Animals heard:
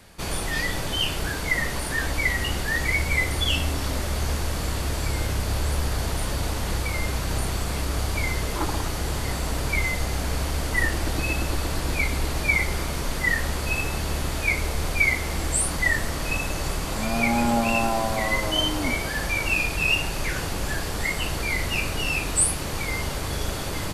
Yellow-backed Oriole